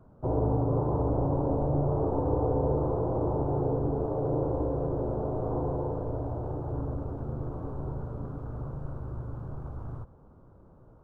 cymbal lo01
A few very strange tracks, from a down-pitched cymbal.
horror, noise, strange, processed, ambience, scream, cymbal, low